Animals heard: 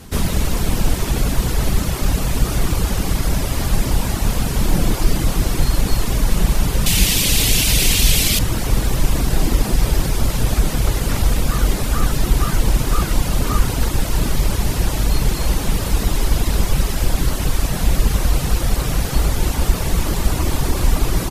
American Crow, Black-throated Green Warbler, Dark-eyed Junco